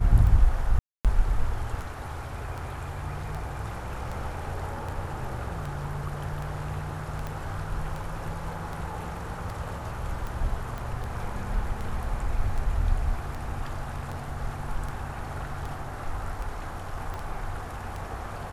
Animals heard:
Northern Cardinal